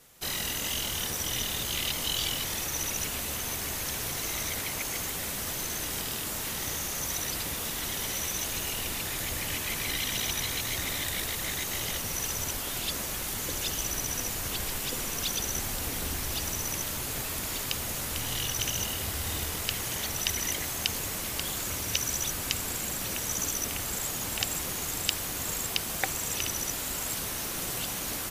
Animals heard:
African Jacana